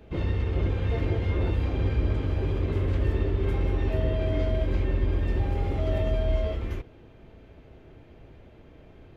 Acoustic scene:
bus